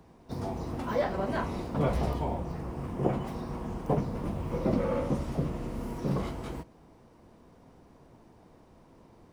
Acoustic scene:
cafe